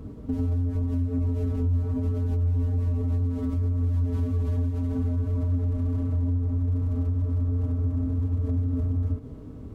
archi soundscape electric1
Using instances of Surge (synth) and Rayspace (reverb)
Sounds good for engine rooms.
ambiant, ship, atmosphere, ambiance, ambience, soundscape, drone, engine, ambient, electricity, electric